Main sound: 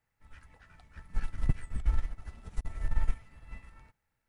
siren